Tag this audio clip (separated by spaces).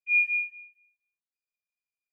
cartoon film game holly magic video movie animation